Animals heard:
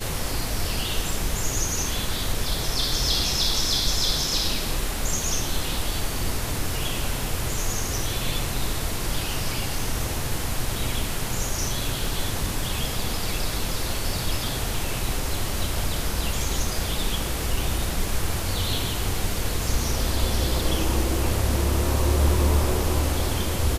Black-capped Chickadee, Ovenbird, Red-eyed Vireo